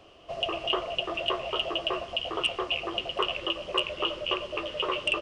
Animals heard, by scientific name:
Boana faber, Sphaenorhynchus surdus